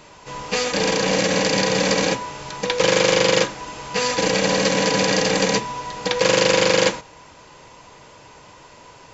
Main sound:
slide rail